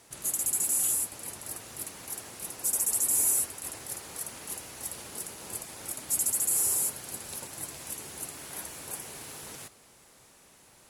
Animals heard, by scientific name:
Pauropsalta mneme